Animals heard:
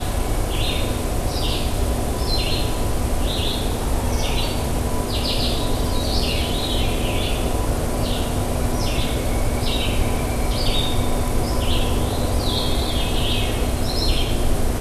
Red-eyed Vireo, Veery